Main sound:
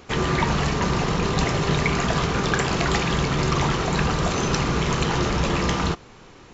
pump